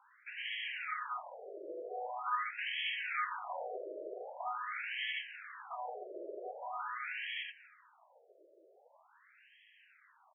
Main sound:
slide rail